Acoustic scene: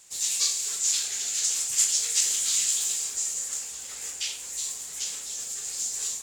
restroom